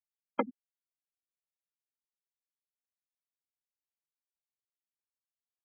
Stone On Water 02
water, Waves, Nature, Rock